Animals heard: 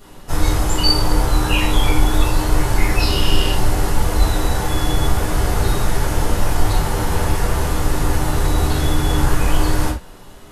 Black-capped Chickadee, Red-winged Blackbird